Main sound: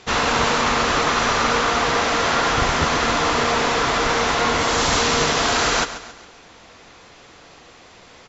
fan